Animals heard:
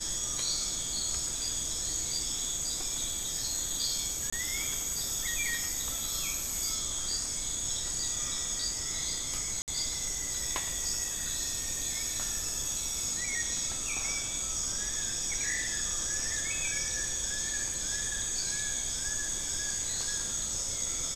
Black-billed Thrush, Buckley's Forest-Falcon, Hauxwell's Thrush, Long-billed Woodcreeper, Rufous-fronted Antthrush